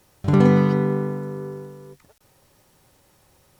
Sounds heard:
acoustic guitar, strum, guitar, plucked string instrument, musical instrument, music